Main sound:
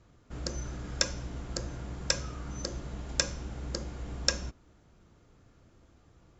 valve